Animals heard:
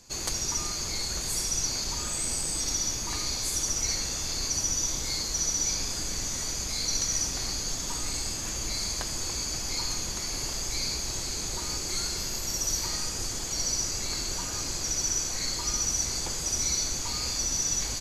unidentified bird